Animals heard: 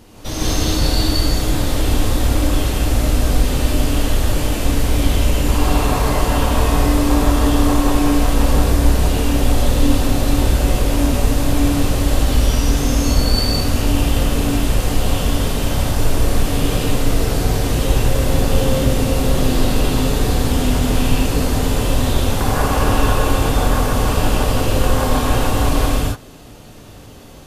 Black-throated Green Warbler, Ovenbird, Red-eyed Vireo, Yellow-bellied Sapsucker